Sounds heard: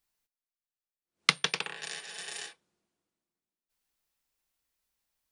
coin (dropping), domestic sounds and home sounds